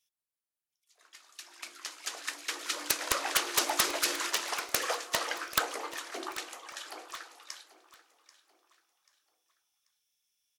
A fish approaching with a fade in
Foleyd in my bathtub with some unfortunate echo